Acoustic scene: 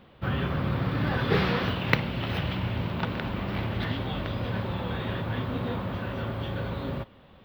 bus